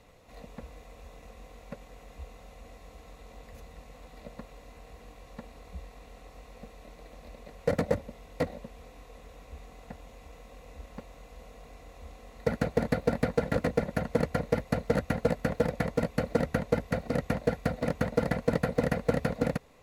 The sound of Apple's USB SuperDrive working, recorded with an acoustic guitar piezo pick-up.